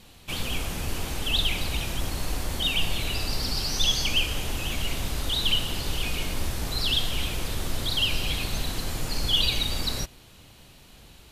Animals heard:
Black-throated Blue Warbler, Red-eyed Vireo, Winter Wren